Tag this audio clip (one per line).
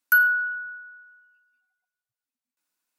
clean
metal
musicbox
note
sample
toy